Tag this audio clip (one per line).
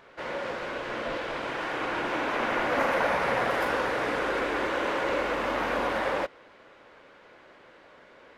bus
car
jam
moped
traffic